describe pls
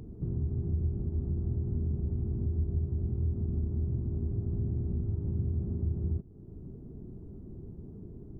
industrial hums factory water treatment plant drone highcut
drone, factory, hums, industrial, plant, treatment, water